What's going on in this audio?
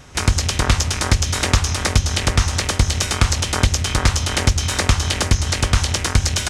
4-bar-techno-loop made with rebirth. slightly improved with some dynamics. before i provided a rebirth-mod with samples from thefreesoundproject.